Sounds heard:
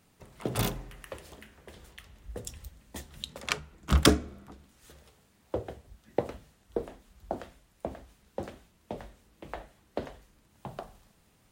door open close, footsteps